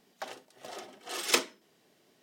Tools-Step Ladder-Metal-Unfold-03
The sound of a metal step ladder being unfolded and set down.
impact, ladder